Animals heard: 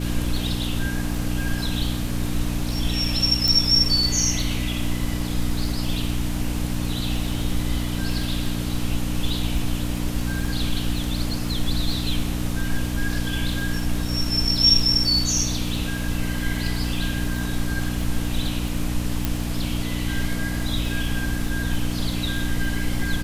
Black-throated Green Warbler, Blue Jay, Common Yellowthroat, Red-eyed Vireo